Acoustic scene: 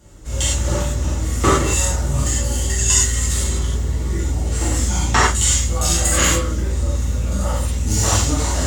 restaurant